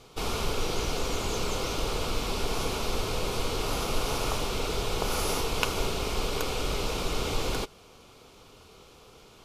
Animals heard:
American Redstart